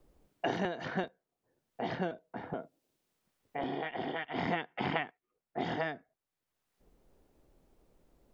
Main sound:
throat clearing